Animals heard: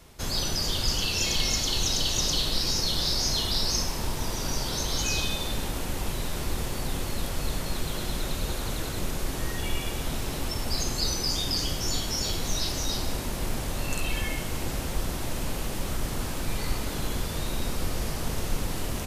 Chestnut-sided Warbler, Common Yellowthroat, Eastern Wood pewee, Field Sparrow, Indigo Bunting, Wood Thrush